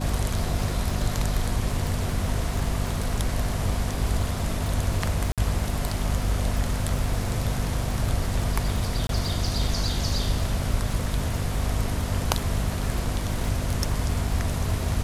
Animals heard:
Ovenbird